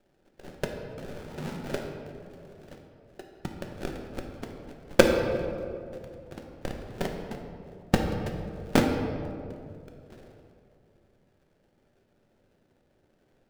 Recording of eating from a small bowl of cereal- done in three and a half minutes. Recorded with a 5th-gen iPod touch. Edited with Audacity.